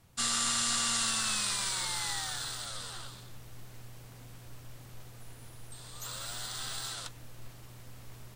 Unprocessed recordings of a drill.